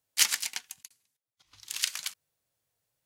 delphis PLASTIC CRUNCH LOOP 08 #120
bpm120, plastic, crunch, loop